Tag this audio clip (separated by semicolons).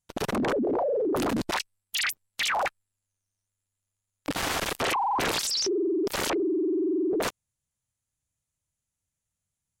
MC-202; Roland; error; glitchy; Analogue; 202